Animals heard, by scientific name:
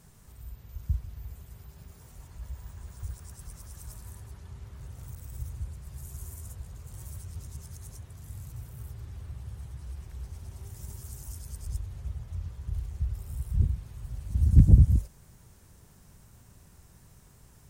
Pseudochorthippus parallelus